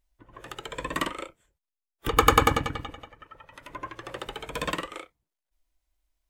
Cartoon 4'' Boing w. modulation
Cartoon Boing Sound created with a ruler. The 101 Sound FX Collection